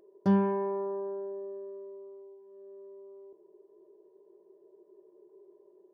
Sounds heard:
acoustic guitar, guitar, plucked string instrument, musical instrument, music